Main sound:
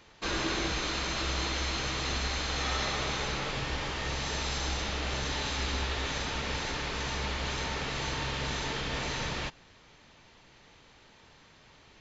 fan